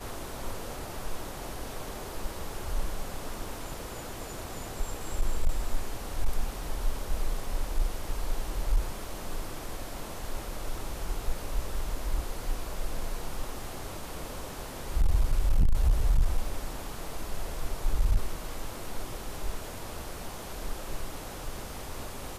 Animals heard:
Golden-crowned Kinglet